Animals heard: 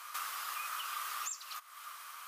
Speckled Mousebird